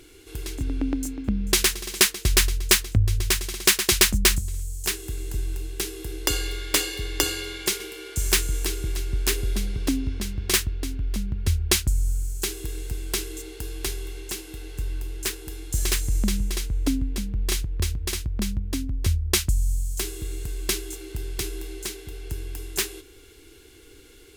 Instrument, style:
drum kit, latin